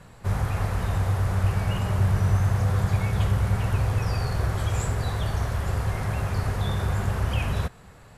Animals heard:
Common Grackle